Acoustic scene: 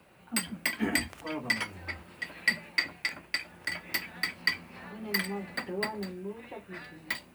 restaurant